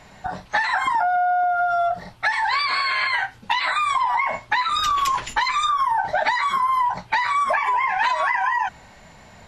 Howl Bark Whine
This is a digital field recording of my four dogs crying and howling. I used an Olympus Digital Voice Recorder VN-6200PC
bark, bulldog, cry, dog, dogs, howl, howling, poodle, whine